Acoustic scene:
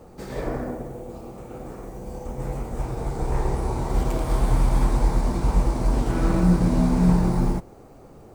elevator